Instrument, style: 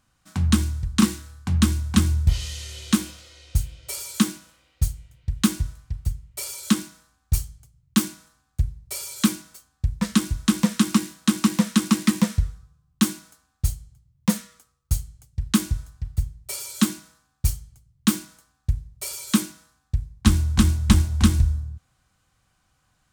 drum kit, funk